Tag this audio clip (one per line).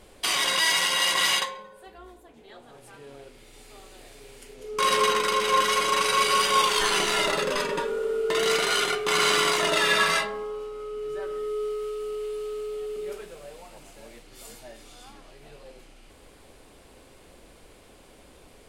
futurist
Intonarumori
Russolo